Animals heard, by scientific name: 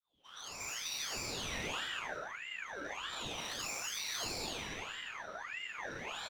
Parnassiana tymphrestos